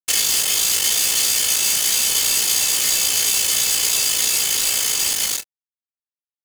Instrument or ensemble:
ratchet